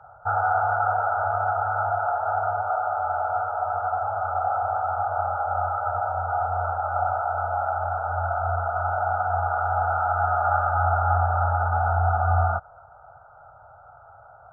ShadowMaker - Crypt
I have been gone for a while, but the Shadow Maker has continued his dark and twisted work...
The crypt is filled with rotten things. Better not stay here for long.
So go ahead and use it in your projects! I am thrilled to hear from you if you can use it in something. I hope you find this atmospheric evil soundscape inspiring!
Made mostly in Audacity.